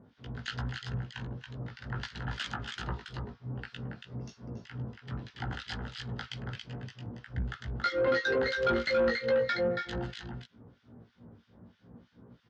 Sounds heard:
keyboard typing, phone ringing